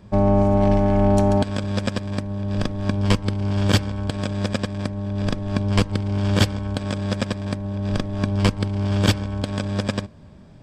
Sound of an old radio
crackle, old, radio